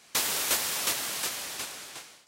Water pounding
Can sound like a vertically-moving hose-run sprinkler.
Created using SFXR.